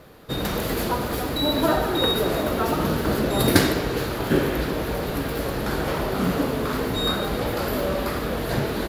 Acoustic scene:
subway station